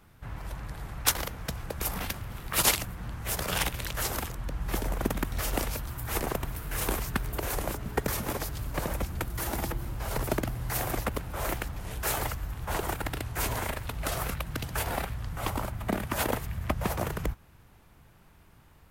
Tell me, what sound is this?
Walking on Snow
nature, field-recording, winter